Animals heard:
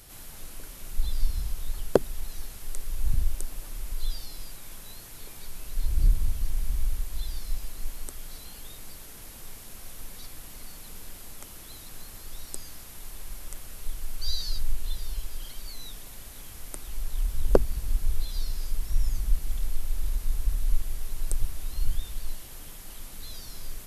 Eurasian Skylark, Hawaii Amakihi